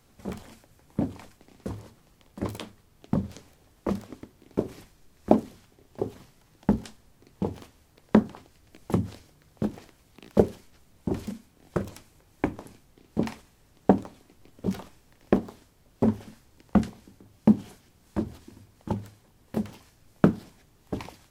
wood 15a darkshoes walk
Walking on a wooden floor: dark shoes. Recorded with a ZOOM H2 in a basement of a house: a large wooden table placed on a carpet over concrete. Normalized with Audacity.